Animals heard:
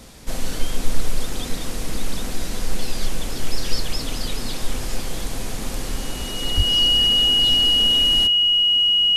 Hawaii Amakihi, Warbling White-eye